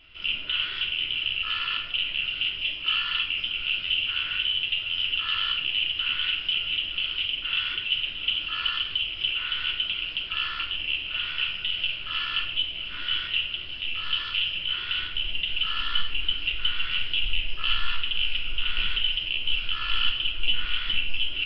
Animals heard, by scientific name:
Leptodactylus latrans, Scinax perereca, Sphaenorhynchus surdus